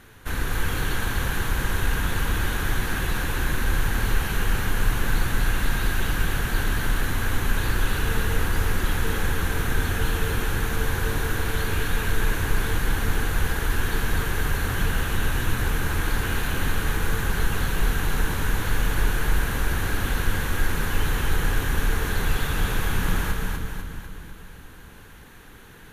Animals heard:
Red-eyed Vireo